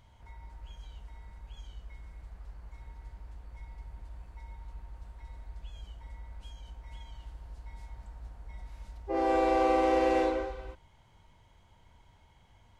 Diesel Locomotive approaches slowly, Air Horn and bells along with
engine sounds. This sample pack is numbered chronologically as edited
from the original recording: Engine approaches from left with recording
#1 and exits to the right with recording #5. Recordings are of a Diesel
locomotive approaching and mating with the rear of a freight train
outside of a wherehouse in Austin, Tx. Rode NT4 mic into Sound Devices MixPre, recorded at 16bit 44.1 with Sony Hi-Md. Edited In Cubase.